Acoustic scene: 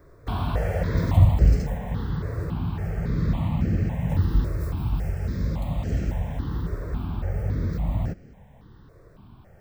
car